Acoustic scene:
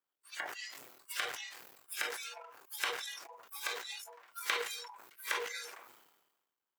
kitchen